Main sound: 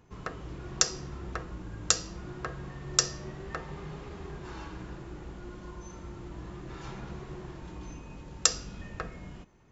valve